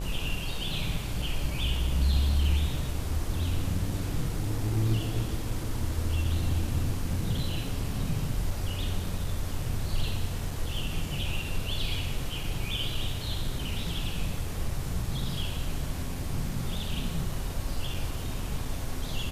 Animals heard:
Blackburnian Warbler, Red-eyed Vireo, Scarlet Tanager